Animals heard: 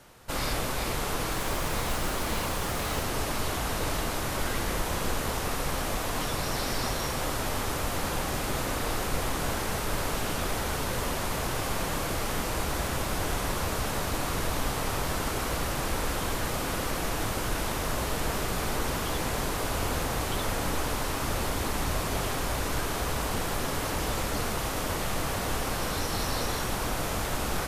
MacGillivray's Warbler, Steller's Jay